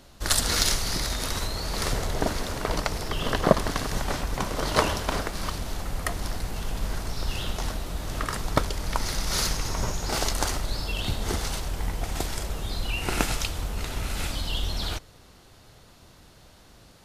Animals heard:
Eastern Wood pewee, Ovenbird, Red-eyed Vireo